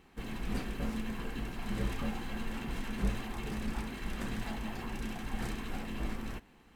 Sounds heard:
engine